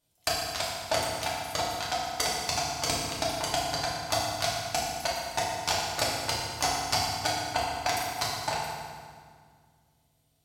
riding horse foley
foley sound from a horse galloping in the street, recorded with an shotgunmic NTG-3
bridle, coconut, film, foley, gallop, hooves, horse, reigns, riding, street